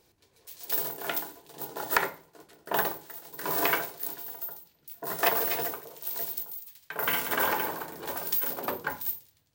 DRAGGING CHAIN
For the 2021 version of Christmas Carol I recorded myself dragging and dropping and rattling a number of heavy chains. During the Marley Scrooge scene I would clip out segments from these recordings for the chain sounds.